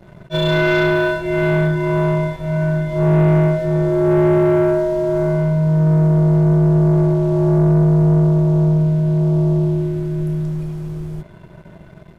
Project Orig
Took a 7 1/2 saw blade and taped it while recording, cut out background noise, and adjusted the dynamics. Hope someone has some use for this.